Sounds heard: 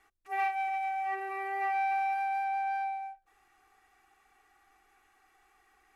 wind instrument and woodwind instrument, musical instrument, music